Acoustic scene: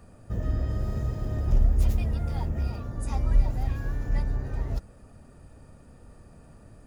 car